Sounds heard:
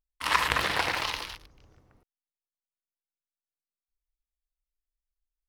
bicycle, vehicle